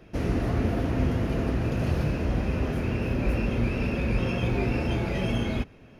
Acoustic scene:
subway station